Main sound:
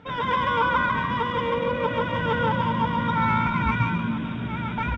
mosquito